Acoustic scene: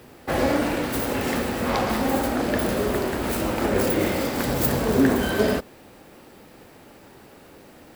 subway station